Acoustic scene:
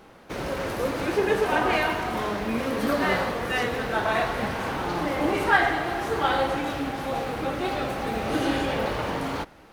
subway station